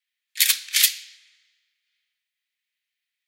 Rem870 Pump3
A Remington 870's pump being cycled.
FX, Gun, Shotgun, Shotgun-Pump